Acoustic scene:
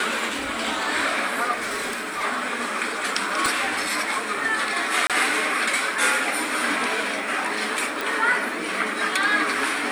restaurant